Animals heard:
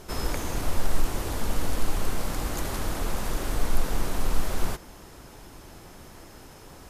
Black-throated Green Warbler